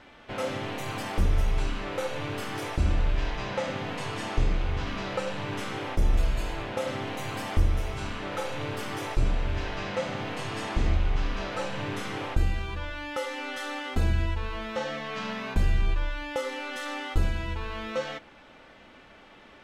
atmospheric loop #3
music, atmosphere, sample, soundtrack, drums, melody, ambience, bass, loop, ambient, background, beat